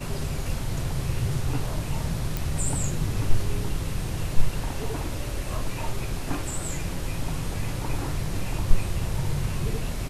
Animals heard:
Andean Motmot